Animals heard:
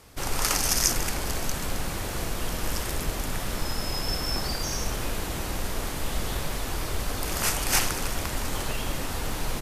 Black-throated Green Warbler, Scarlet Tanager